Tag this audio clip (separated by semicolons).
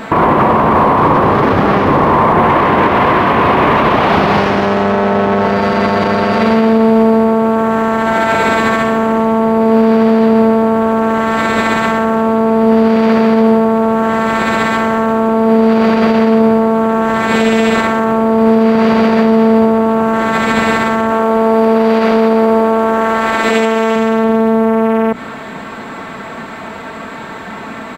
analog; comms; communication; digital; distorted; distortion; electronic; field-recording; garbled; government; military; morse; noise; radar; radio; receiver; signal; soundscape; static; telecommunication; telegraph; transmission; transmitter